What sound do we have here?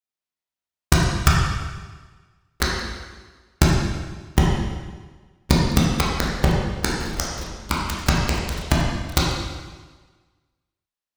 punching-bag
The sound was created by pounding a fist to a chest.
body, pound, punch